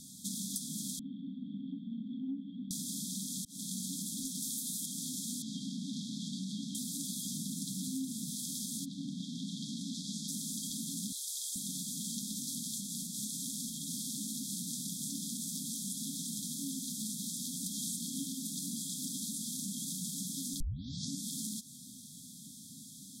20160309 04.spanish.talk.n.rain
Noise of rain on pavement + talk from a guide explaining (in Spanish) a legend on the Iguazú waterfalls. PCM-M10 recorder, with internal mics. Recorded at Brazilian side of Iguazú waterfalls
female, field-recording, rain, Spanish, talk, tourists, voice